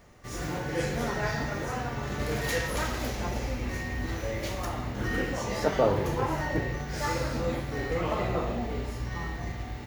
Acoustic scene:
cafe